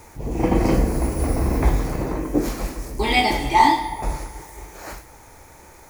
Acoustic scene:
elevator